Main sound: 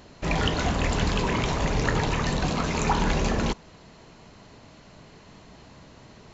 pump